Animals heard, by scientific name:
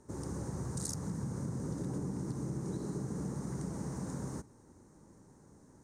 Chorthippus brunneus